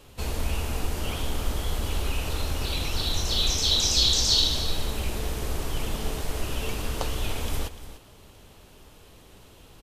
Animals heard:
Ovenbird, Red-eyed Vireo